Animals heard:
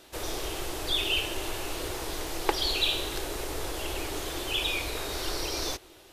Black-throated Blue Warbler, Red-eyed Vireo